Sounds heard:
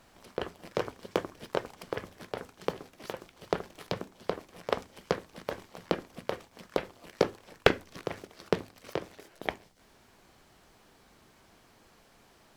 run